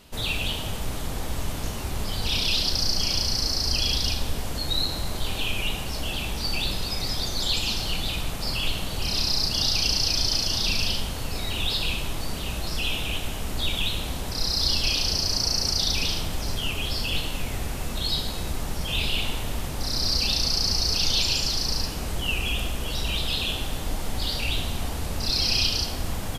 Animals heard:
Chimney Swift, Chipping Sparrow, Red-eyed Vireo